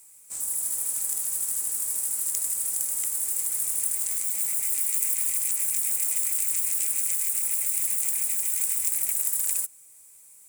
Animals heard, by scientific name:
Platycleis intermedia